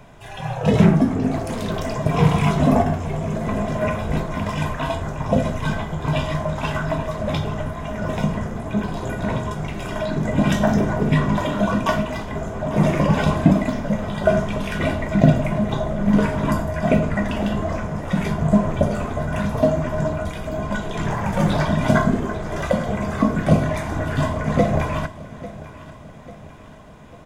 tub drain emptying